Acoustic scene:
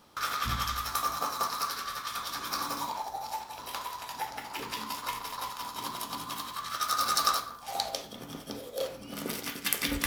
restroom